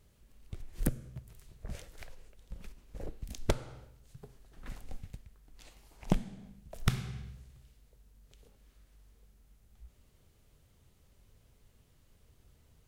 sound of a large book being closed. recorded with Rode NT4 mic->Fel preamplifier->IRiver IHP120 (line-in)/ sonido pgrave producido cerrando bruscamente un libro